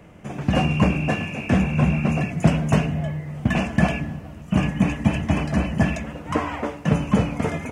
05-Carnival Band
Carnival in Copenhagen 9. juni 1984. Ambience recorded in mono on Nagra IS with a dynamic microphone, 3 3/4 ips. An amateur samba band plays in the street, sounds from audience is heard as well.
ambience, carnival, samba-band